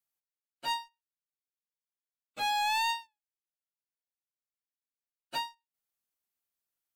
cartoon whining
cartoon-appearance, chord, whining, appearance, cartoon, whine, chords